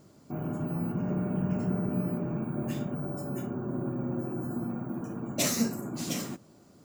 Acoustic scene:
bus